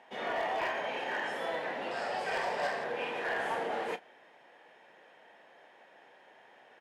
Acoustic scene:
subway station